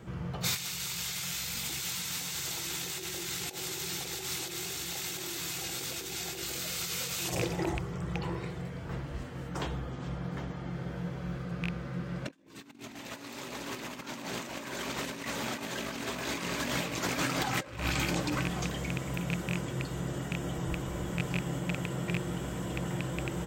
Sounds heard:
footsteps, running water, toilet flushing